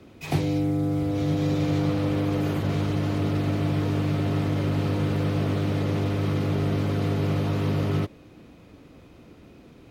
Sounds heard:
microwave